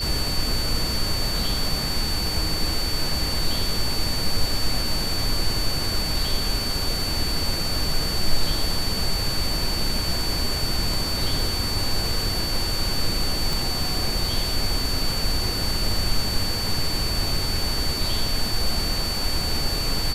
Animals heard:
Yellow-bellied Flycatcher